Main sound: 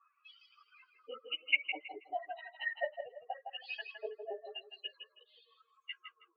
laughter